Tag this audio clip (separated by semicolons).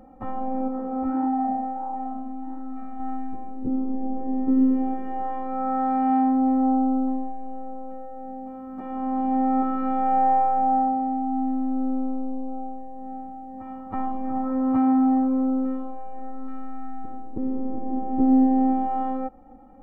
haloween; creepy; backround; nozie; music